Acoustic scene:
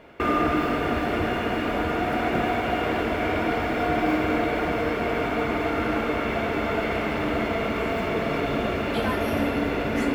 subway